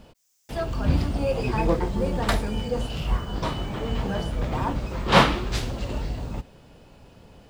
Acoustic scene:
crowded indoor